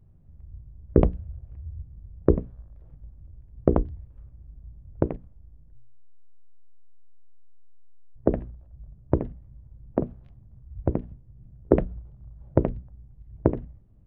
Footsteps Concrete Slow Male Heavy
concrete, Footsteps, heavy, slow